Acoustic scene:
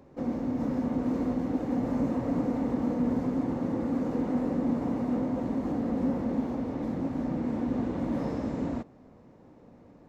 subway